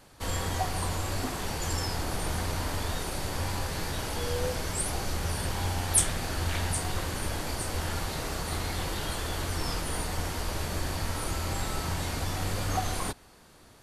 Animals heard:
Russet-backed Oropendola, White-tipped Dove